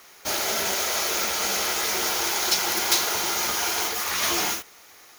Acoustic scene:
kitchen